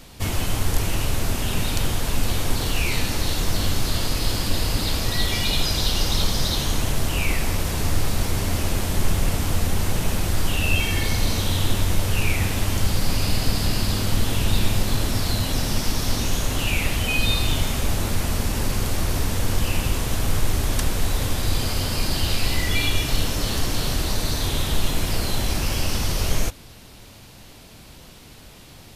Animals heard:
Black-throated Blue Warbler, Ovenbird, Pine Warbler, Veery, Wood Thrush